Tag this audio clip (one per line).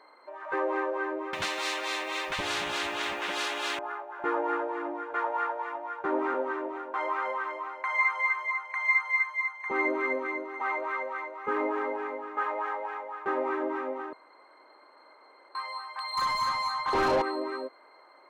websynths
synth
synthesizer
echo